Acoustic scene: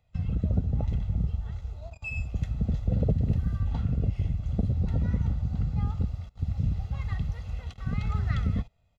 residential area